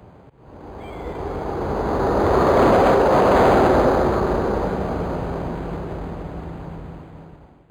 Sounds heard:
bicycle, vehicle